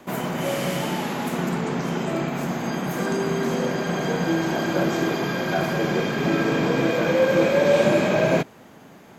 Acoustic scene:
subway station